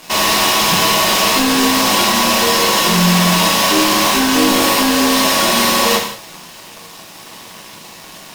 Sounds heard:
phone ringing, vacuum cleaner